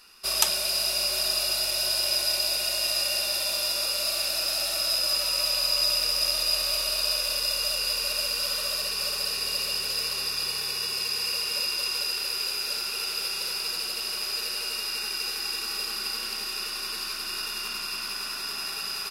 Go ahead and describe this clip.
Bench grinder start and stop 01
Electrical bench grinder being started and stopped immediately. Raw sound without further processing. Recorded with Tascam recorder DR-22WL + tripod.
In case you use any of my sounds, I will be happy to be informed, although it is not necessary. Recording on request of similar sounds with different technical attitude, procedure or format is possible.
bench, button, construction, factory, grinder, industrial, machine, machinery, mechanical, metal, noise, scrape, steel, tools, whir, work